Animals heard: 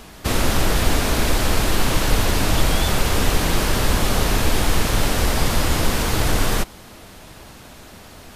Yellow-bellied Flycatcher